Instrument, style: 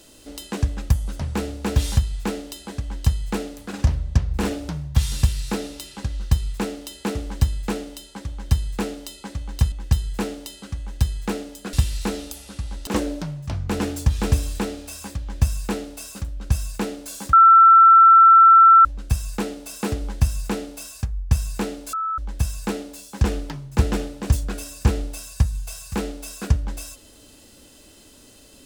drum kit, jazz